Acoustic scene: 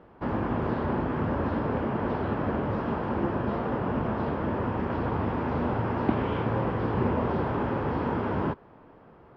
residential area